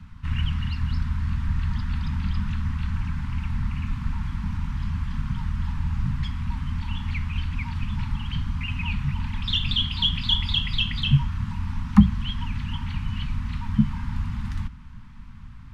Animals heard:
Common Bulbul